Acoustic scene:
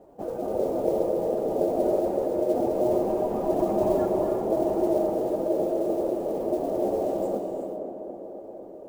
subway